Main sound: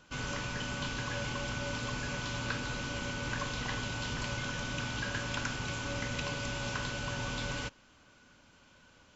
pump